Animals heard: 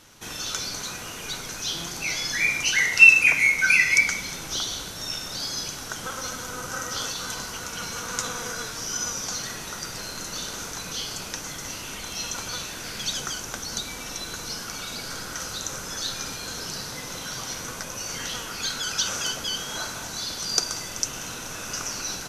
Hawaii Akepa, Hawaii Amakihi, Iiwi, Red-billed Leiothrix